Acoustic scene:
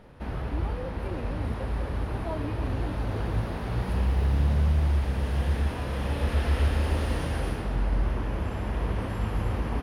residential area